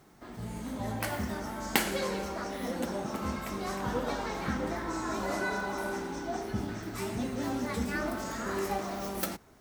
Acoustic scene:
cafe